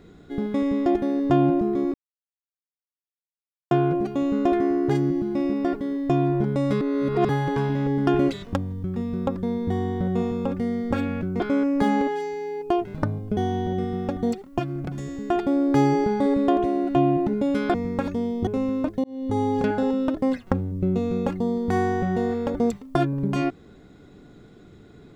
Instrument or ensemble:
acoustic guitar